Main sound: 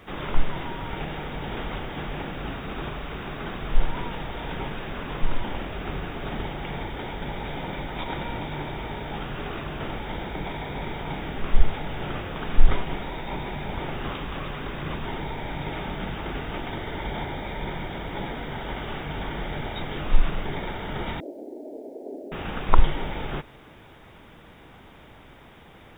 mosquito